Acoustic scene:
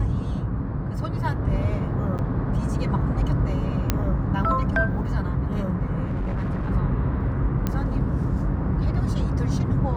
car